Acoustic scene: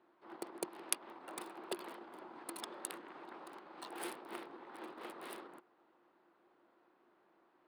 street